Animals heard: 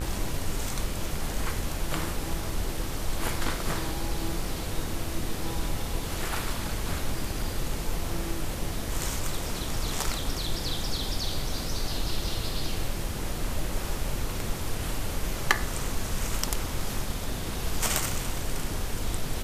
Black-throated Green Warbler, Northern Waterthrush, Ovenbird